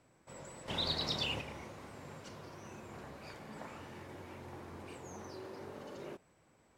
Blackbird possibly
I didn't see which bird this was as I was recording a video and kept the clip for this audio. I have cut the volume of a passing car. The bird singing maybe a blackbird, possibly blue tit, robin comes to mind or a starling which do imitate other birds.
off-video, March, morning, rural-garden, field-recording, South-Yorkshire